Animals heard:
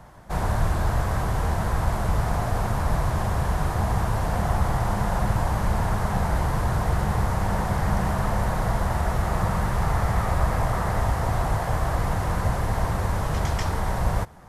Gray Catbird